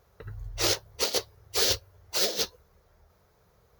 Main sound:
sniff